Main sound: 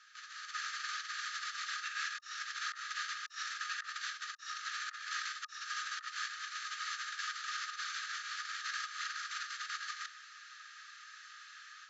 valve